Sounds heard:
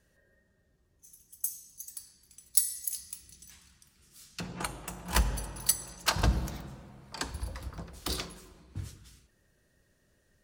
door open close, footsteps, keychain